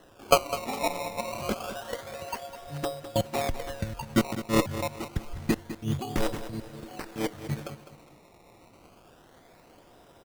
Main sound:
guitar